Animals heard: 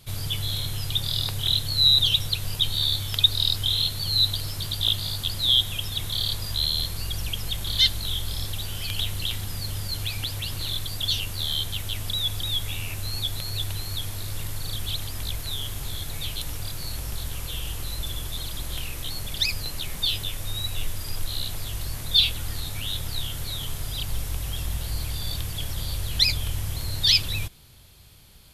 Eurasian Skylark, Hawaii Amakihi